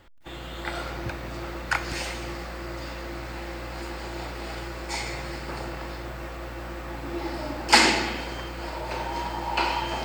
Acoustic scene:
elevator